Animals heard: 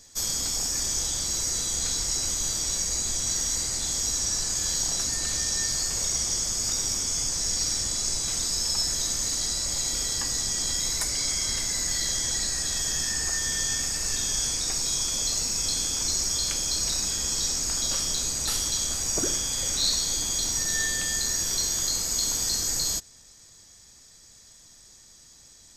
Cinereous Tinamou, Rufous-fronted Antthrush